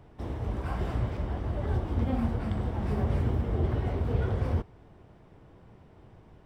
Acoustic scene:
subway station